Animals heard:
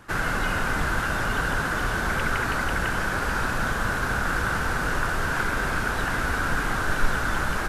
Apapane